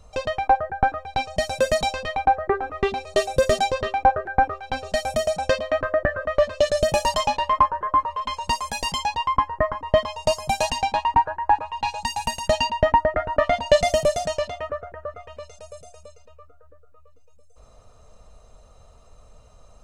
peace man c 135
soft melodic trance loop
arp, loop